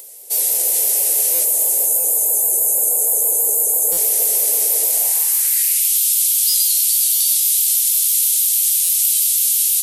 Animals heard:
Hawaii Amakihi